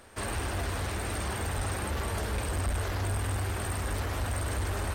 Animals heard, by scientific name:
Tettigonia viridissima